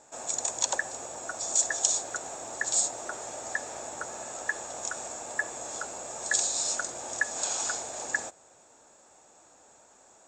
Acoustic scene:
car